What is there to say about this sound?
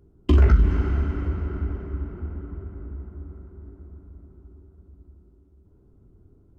A droplet of dark matter